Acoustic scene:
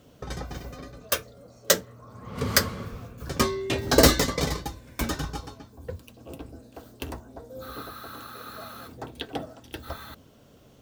kitchen